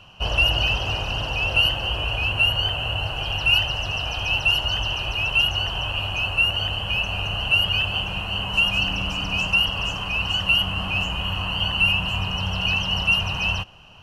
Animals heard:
Swamp Sparrow